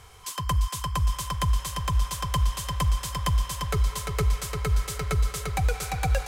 Simple Loop made In Fl Studio
music, simple